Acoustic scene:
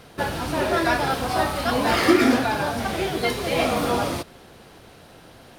restaurant